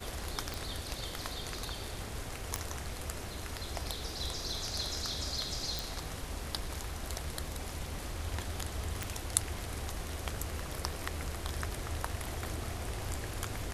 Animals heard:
Ovenbird